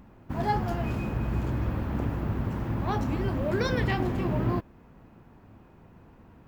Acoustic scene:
residential area